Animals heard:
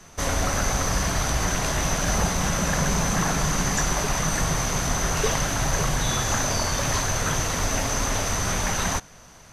Orange-billed Nightingale-Thrush